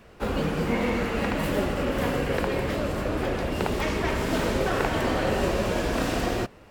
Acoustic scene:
crowded indoor